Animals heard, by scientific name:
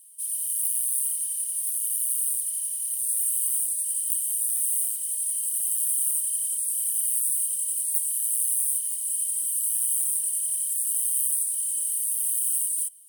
Phaneroptera nana